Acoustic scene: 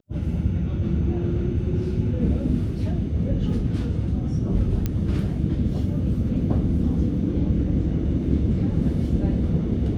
subway